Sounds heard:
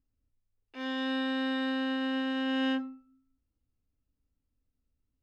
bowed string instrument, musical instrument, music